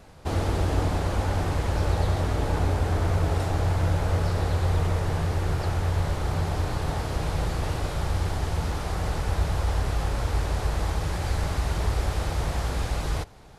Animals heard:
American Goldfinch